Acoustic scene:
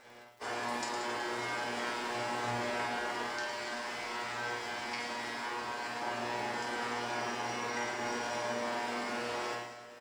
street